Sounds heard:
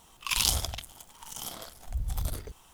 chewing and mastication